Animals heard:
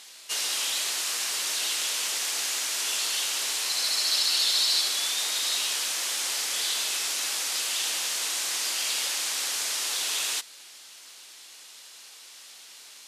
Eastern Wood pewee, Pine Warbler, Red-eyed Vireo